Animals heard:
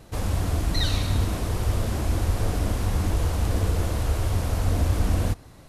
Northern Flicker